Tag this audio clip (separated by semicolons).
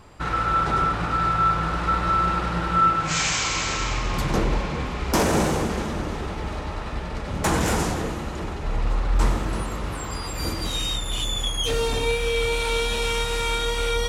crash; 252basics; dump; truck; garbage; collection; air-brake; bang; kidstuf; screech